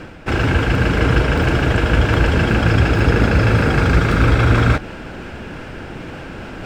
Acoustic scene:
residential area